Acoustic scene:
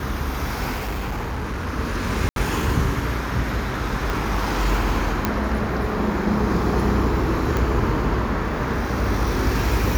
street